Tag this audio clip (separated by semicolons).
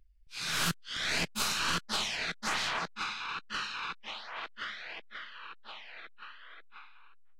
ableton; processed; sweep